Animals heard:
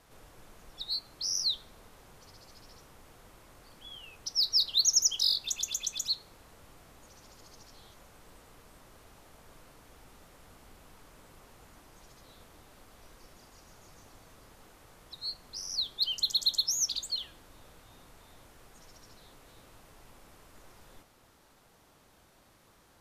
Fox Sparrow, Mountain Chickadee, Wilson's Warbler